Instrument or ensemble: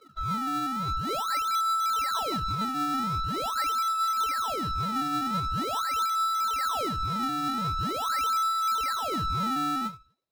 baroque alto recorder